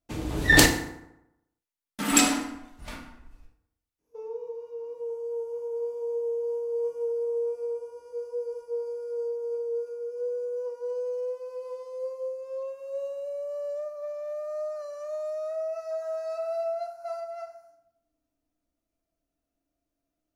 Sketch #1 Raw Audio
A collection of sounds I recorded and subsequently mixed together in a composition. Here they are in their raw, unprocessed form. They include:
--Continuous clicking from turning a removable screwdriver head
--Whispered breathing and grunting (recorded at a very high volume for intensity and boomy room tone)
--A metal trash can clanging
--A warbling falsetto climbing in pitch
--Faint taps
--A plastic pill bottle being shook and twisted
breathing, buzz, can, click, clink, falsetto, growl, metal, MTC500-M002-s13, plastic, ratchet, room, screw, trash, voice, wheezing